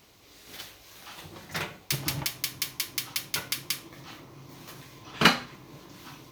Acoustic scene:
kitchen